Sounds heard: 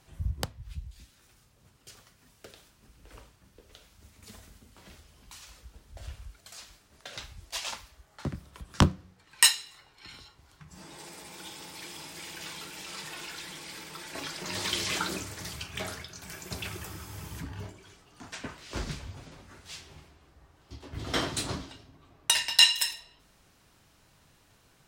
cutlery dishes, door open close, footsteps, running water